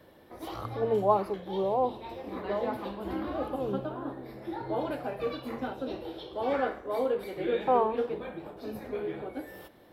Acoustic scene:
crowded indoor